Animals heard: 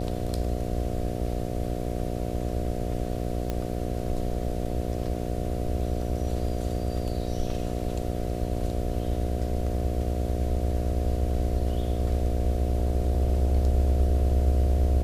Black-throated Green Warbler, Red-eyed Vireo